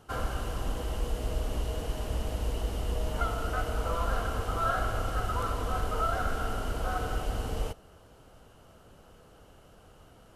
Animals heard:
Canada Goose